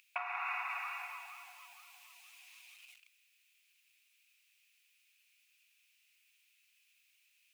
Krucifix Productions extinct bird chirp
extinct like bird chirp sound effect
birds, dinosaur-bird, forest